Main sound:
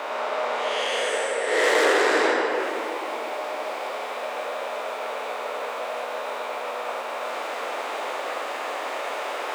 cough